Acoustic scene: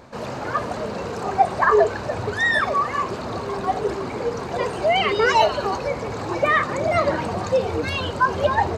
park